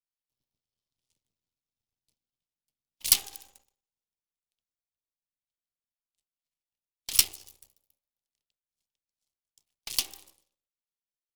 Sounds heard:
thump and thud, bicycle, vehicle